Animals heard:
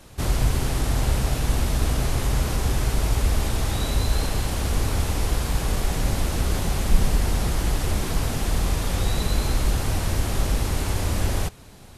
Eastern Wood-Pewee